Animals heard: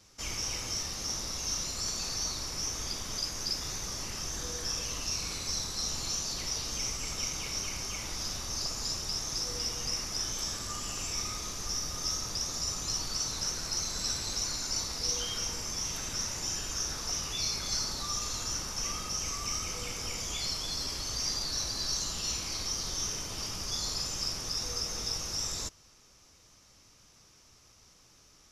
Black-throated Antbird, Bluish-fronted Jacamar, Undulated Tinamou, White-winged Becard, unidentified bird